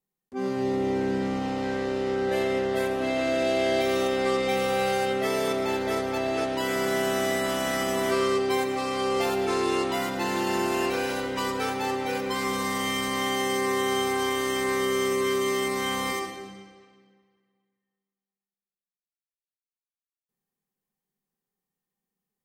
Pirate's Bounty
Just a little musical jingle for a good treasure hunt!
bounty, cartoon, film, find, found, free, funny, game, gold, loop, movie, music, pirate, soundesign, soundtrack, theme